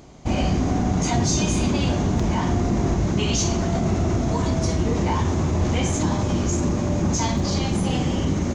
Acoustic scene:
subway